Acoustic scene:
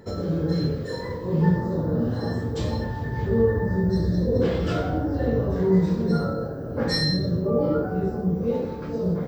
crowded indoor